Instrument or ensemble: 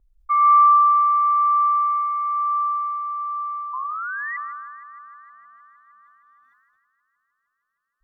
hand chimes